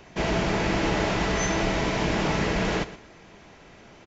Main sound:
fan